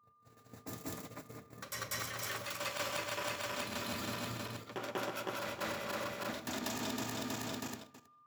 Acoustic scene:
kitchen